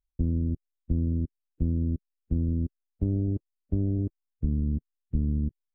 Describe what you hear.
85bpm - 1 bass chord progression A
Simple bass line in the key of C minor under chord progression A at 85bpm. This should accommodate any other riffs in the key of C minor under chord progression A in this pack.
85-bpm, 85bpm, bass-line, chord-progression-A, simple-bass-line, simple-riff